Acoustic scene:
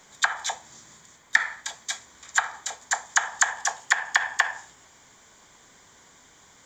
kitchen